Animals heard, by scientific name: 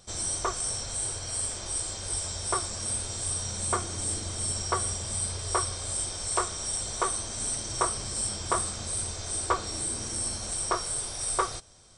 Boana faber